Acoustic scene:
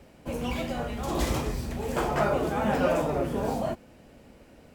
crowded indoor